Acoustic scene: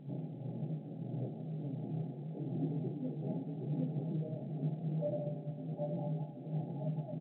car